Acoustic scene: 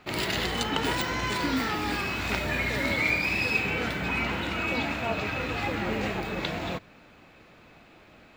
park